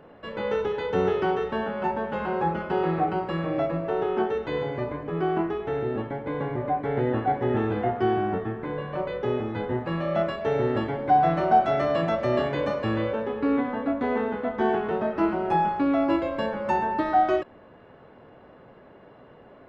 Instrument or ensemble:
solo piano